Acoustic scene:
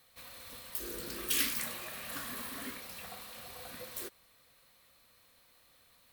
restroom